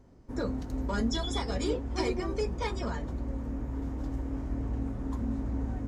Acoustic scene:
bus